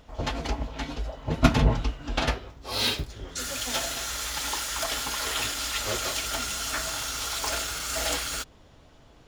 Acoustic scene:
kitchen